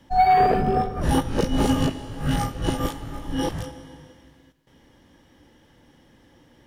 Futuristic organic effect (53)
Futuristic organic effect,sound design elements.
Effects recorded from the field of the ZOOM H6 recorder,and microphone Oktava MK-012-01,and then processed.
Sound composed of several layers, and then processed with different effect plug-ins in: Cakewalk by BandLab, Pro Tools First.
I use software to produce effects:
Ableton Live
VCV RACK 0.6.0
Pro Tools First
glitch, cinematic, abstract, morph, transition, transformer, hit, opening, moves, dark, stinger, destruction, metallic, game, organic, futuristic, drone, impact, woosh, transformation, noise